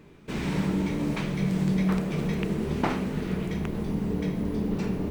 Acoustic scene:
elevator